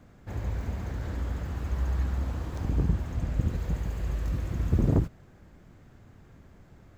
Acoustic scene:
street